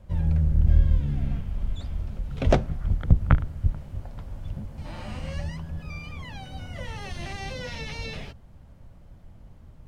Door Hum and Whine
A door opens with a low hum, then closes with an additional accompanying whine.